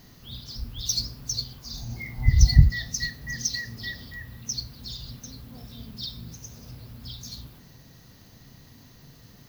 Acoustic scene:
park